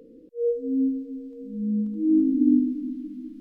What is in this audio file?
A kind-of jazzy little thingy...